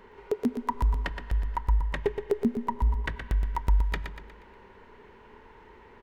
BS Special Perc 1
Hypnotic percussion loop (120 BPM)
groovy, percussion-loop, 120-bpm